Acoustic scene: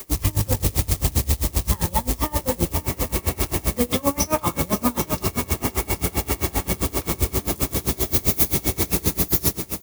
subway